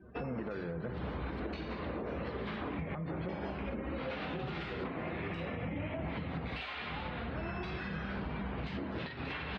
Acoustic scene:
crowded indoor